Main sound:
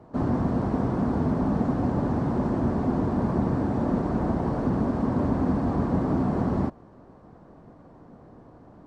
airplane